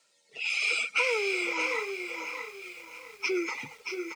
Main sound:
sigh